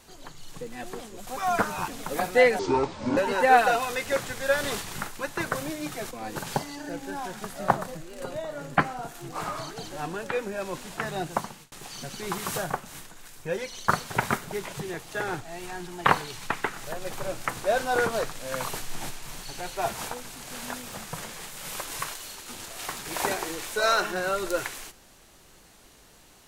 building Sharamentsa Equador
Recording of a building site in a vilage of the Shuar indians in Equador 2011
native-speak, indianer, alone, Mike-Woloszyn, primary-rainforest, equador, insects, speak, stereo, atmo, Woloszyn-Mike, field-recording, animals, building, junglebuildin-side, rainforest, Shuar, night, Woloszy, Tunk, ecuador, jungle, indians, indigenus